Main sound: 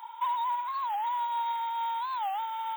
mosquito